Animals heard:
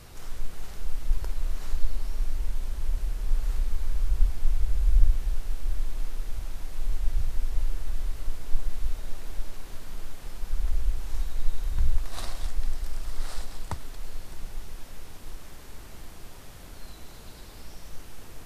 Black-throated Blue Warbler